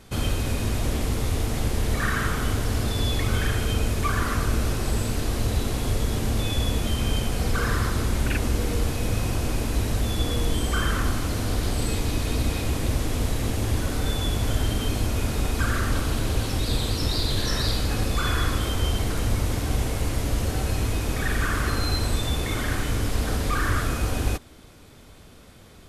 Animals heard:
Black-capped Chickadee, Common Yellowthroat, Red-bellied Woodpecker